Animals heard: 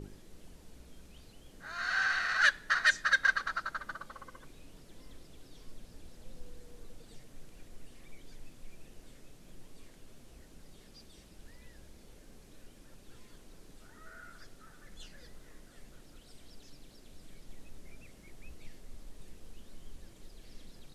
Chinese Hwamei, Erckel's Francolin, Hawaii Amakihi, Red-billed Leiothrix